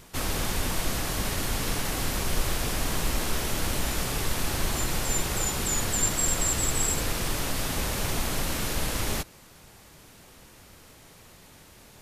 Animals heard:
Golden-crowned Kinglet, Mountain Chickadee